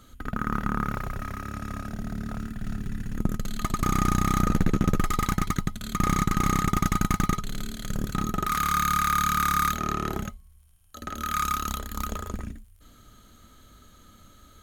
MILK FROTHER ON MIC CABLE 1
Took hand held electric milk frother and played the mic cable with it. Sounds like a construction site.
drill, noise